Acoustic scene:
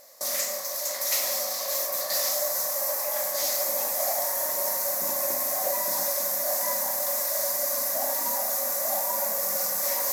restroom